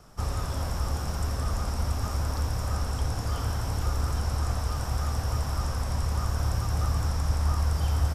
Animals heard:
American Crow